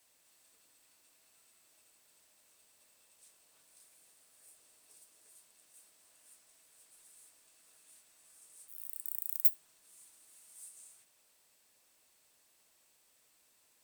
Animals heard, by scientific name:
Poecilimon nobilis